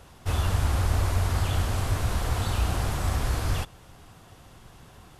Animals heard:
Red-eyed Vireo